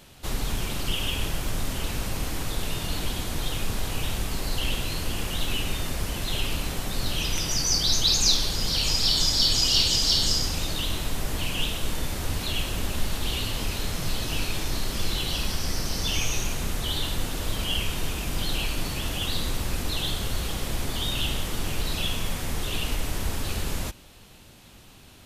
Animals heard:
Black-throated Blue Warbler, Chestnut-sided Warbler, Ovenbird, Red-eyed Vireo